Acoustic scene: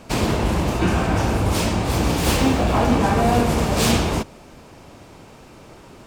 subway station